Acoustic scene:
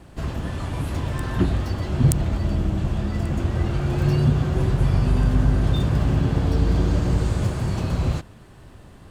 bus